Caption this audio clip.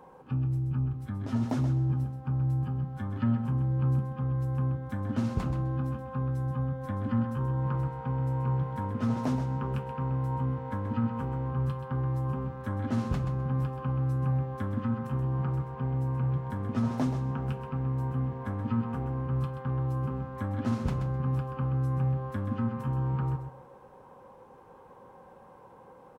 Groovy Bass Action Theme Music
A cool, upbeat action theme song using bass + drums + synth.
bass, bump, channel, film, guitar, intro, logo, music, mysterious, news, podcast, rock, synth, upbeat